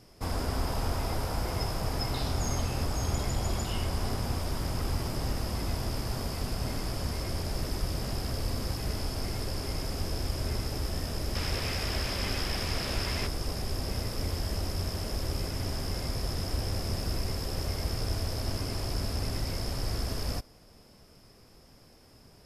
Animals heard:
Song Sparrow